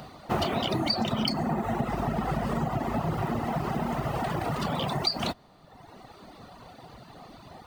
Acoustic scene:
residential area